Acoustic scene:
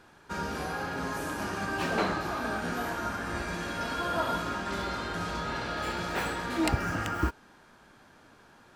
cafe